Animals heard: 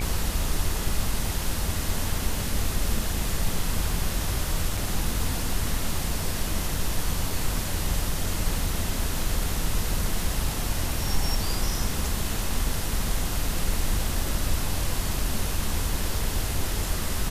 Black-throated Green Warbler